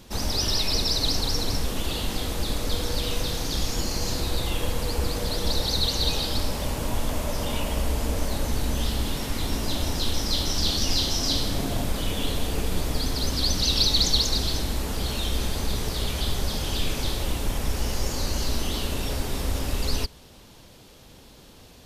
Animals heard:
Chestnut-sided Warbler, Northern Parula, Ovenbird, Red-eyed Vireo, Wood Thrush